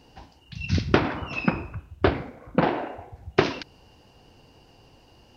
Fireworks in city
Recorded in a city with several firework displays nearby. Reverberation from buildings is quite noticeable. Recorded by a Wileyfox Storm.